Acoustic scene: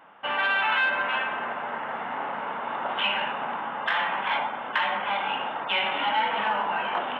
subway station